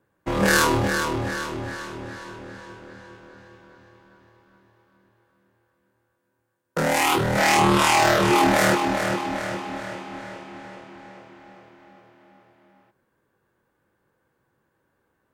synth monstar 04
heavily efffected synth.
dark, electro, massive, neurofunk, psybreaks, synth, synthesis, techfunk, trance, wobble